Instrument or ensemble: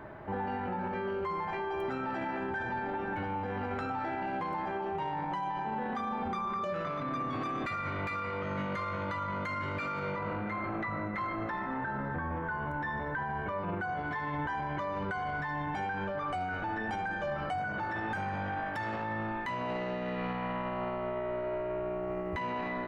solo piano